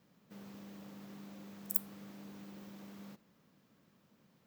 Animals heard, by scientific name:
Parasteropleurus martorellii